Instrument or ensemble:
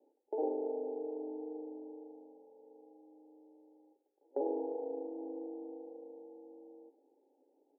electric guitar